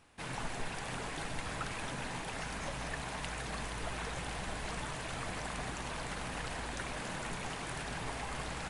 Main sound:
stream or river